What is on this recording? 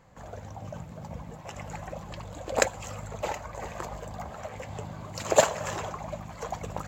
sea smooth waves novigrad
soft waves adriatic sea on the beach
beach, coast, field-recording, nature, sea, water, waves